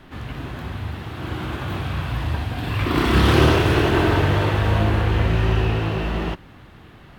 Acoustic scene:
residential area